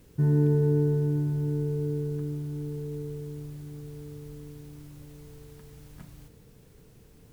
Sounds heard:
strum, guitar, plucked string instrument, musical instrument, music